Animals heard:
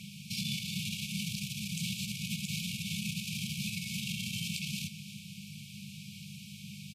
Hermit Thrush